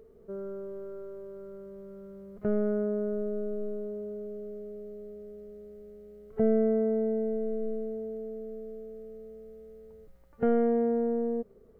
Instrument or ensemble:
electric guitar